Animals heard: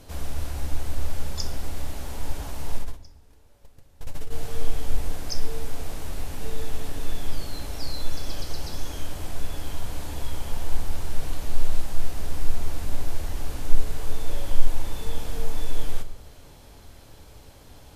Black-throated Blue Warbler, Blue Jay, Downy Woodpecker, Mourning Dove